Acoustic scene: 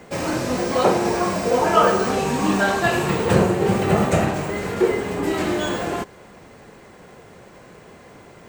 cafe